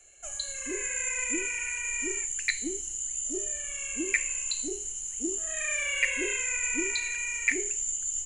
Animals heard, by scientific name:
Dendropsophus nanus, Leptodactylus labyrinthicus, Physalaemus albonotatus, Pithecopus azureus